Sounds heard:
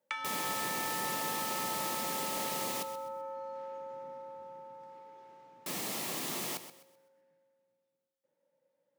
church bell, percussion, musical instrument, music, bell